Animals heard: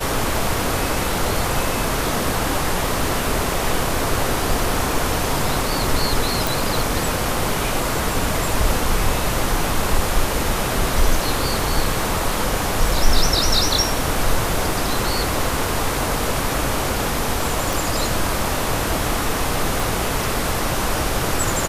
MacGillivray's Warbler, Mountain Chickadee, Red-breasted Nuthatch